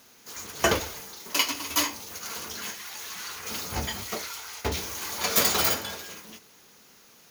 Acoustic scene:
kitchen